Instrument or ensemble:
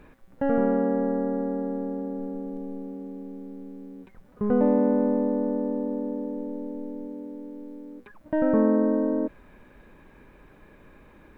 electric guitar